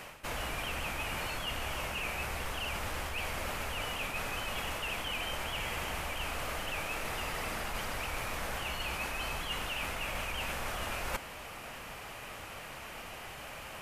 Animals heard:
American Robin, Dark-eyed Junco, Townsend's Solitaire